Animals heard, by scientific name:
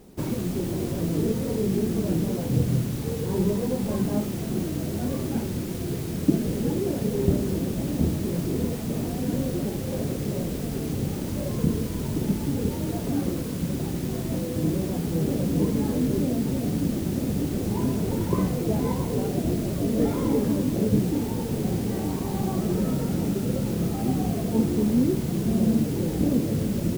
Eugryllodes pipiens